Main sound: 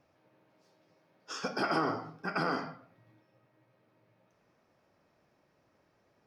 throat clearing